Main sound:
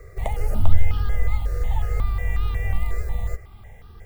mosquito